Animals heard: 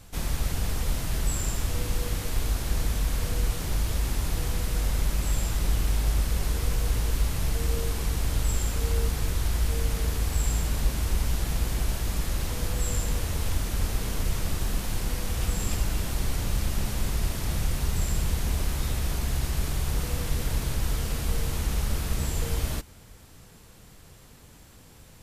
Brown Creeper